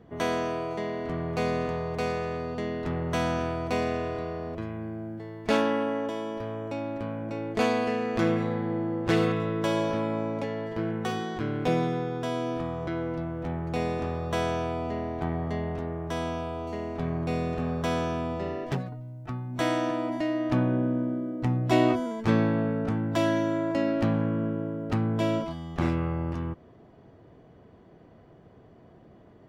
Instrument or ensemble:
acoustic guitar